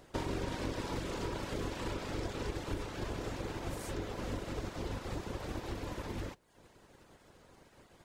tractor Case II CX90 exterior driving and passby fast close perspective stereo M10
This sound effect was recorded with high quality sound equipment and comes from a sound library called Tractor Case II CX90 which is pack of 34 high quality audio files with a total length of 39 minutes. In this library you'll find various engine sounds recorded onboard and from exterior perspectives, along with foley and other sound effects.
auto, automobile, by, car, city, close, diesel, doppler, exterior, fast, heavy, machine, machinery, mobile, pass, passby, road, slow, tractor, traffic, truck, vehicle